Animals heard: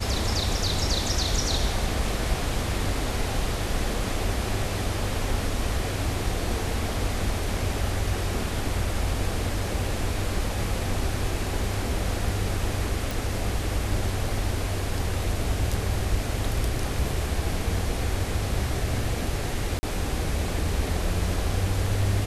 Ovenbird